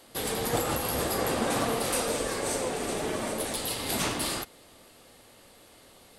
Play Center/Joypark Field Recording at Shopping Mall
The sound of the Play Center inside a shopping mall in Istanbul, Turkey.
You can hear sounds like bowling, people, air hockey.
I recorded this sound with my mobile phone.
You can use this sound any way you want.
air-hockey, airhockey, ambience, ambient, basketball, bowling, children, field, field-recording, gamecenter, joypark, kids, mall, people, play, playcenter, recording